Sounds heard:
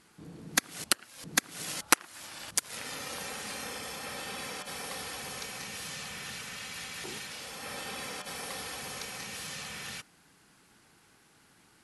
fire